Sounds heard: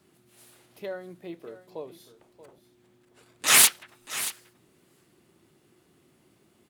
tearing